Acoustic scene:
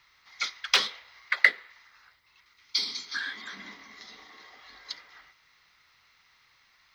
elevator